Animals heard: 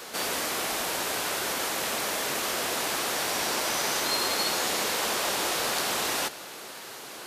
Black-throated Green Warbler